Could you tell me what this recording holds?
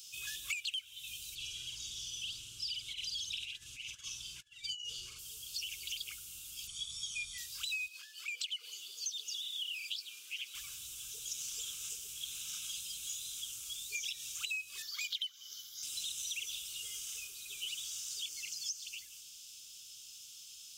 Western Meadowlark 17feb06
sturnella-neglecta, western-meadowlark